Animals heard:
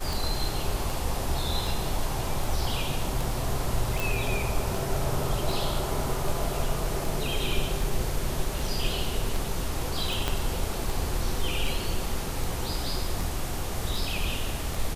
Blue Jay, Broad-winged Hawk, Eastern Wood pewee, Red-eyed Vireo